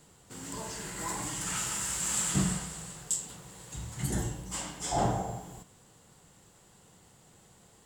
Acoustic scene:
elevator